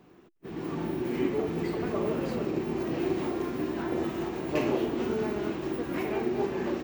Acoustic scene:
cafe